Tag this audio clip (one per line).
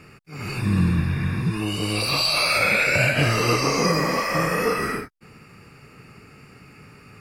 monster
horror
dead-season
voice
zombie
solo
undead
groan